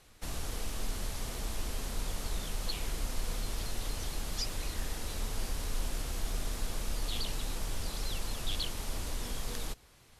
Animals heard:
Eurasian Skylark, Hawaii Amakihi, Red-billed Leiothrix